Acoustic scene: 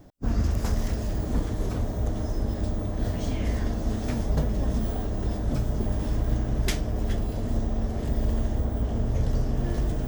bus